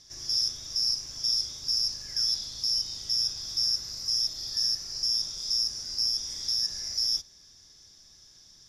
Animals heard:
Black-faced Antthrush, Dusky-throated Antshrike, Gray Antbird, Ringed Antpipit, unidentified bird